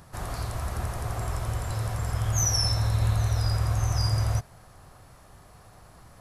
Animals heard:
Red-winged Blackbird